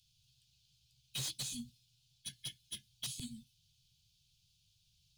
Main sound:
throat clearing